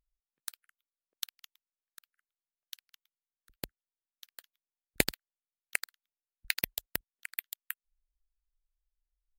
Automat:Pres24:DigitalFire
some playing in the freeware synth automat with preset 24 "Digital Fire"
processed, fire, glitch, synth, digital, automat, preset